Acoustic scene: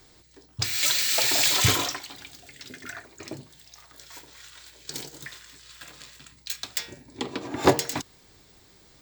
kitchen